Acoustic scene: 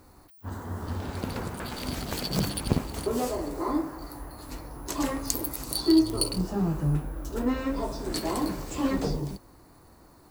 elevator